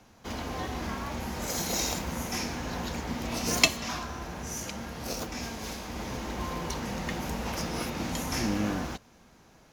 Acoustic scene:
restaurant